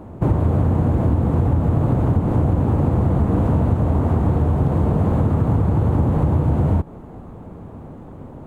skyline city roar rumble urban from 3rd floor balcony +little rattles nearby Montreal, Canada
urban, skyline, Canada, Montreal, balcony, rumble